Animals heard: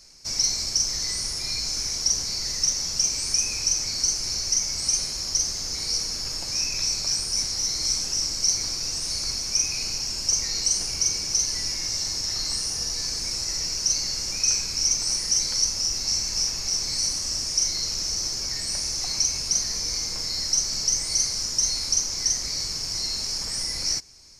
Plain-winged Antshrike, Ruddy Quail-Dove, Spot-winged Antshrike, Thrush-like Wren, unidentified bird